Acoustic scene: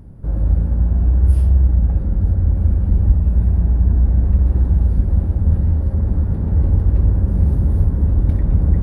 car